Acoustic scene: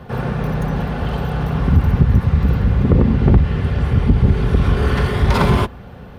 residential area